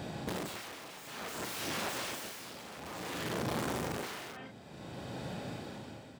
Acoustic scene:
subway